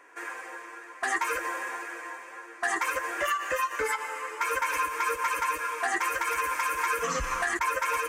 I Have my space hat on.i hope u have yours on too.Also it was recorded at 150Bpm.
space, voice